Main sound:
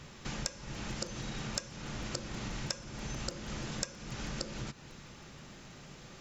valve